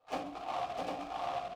Barrel Break 3
Breaking a single wooden barrel.
barrel, break, wood